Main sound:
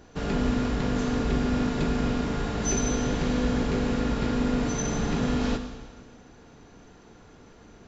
slide rail